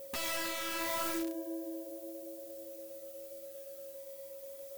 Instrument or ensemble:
piano